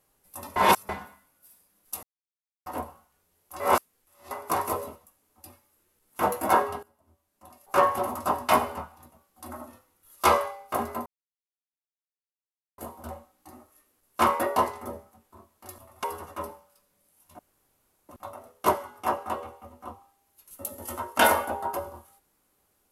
A sound of piece of metal hitting floor with reverberation.